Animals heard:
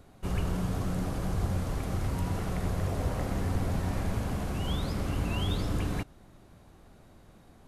Northern Cardinal